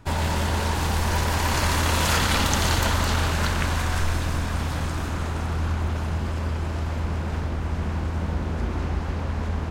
Short recording done in Oban North Pier on a windy evening in November 2010 using a Sony PCM-D50 recorder. Not many waves, a boat and some traffic.